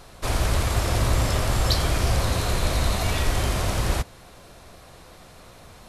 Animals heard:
Red-winged Blackbird, Song Sparrow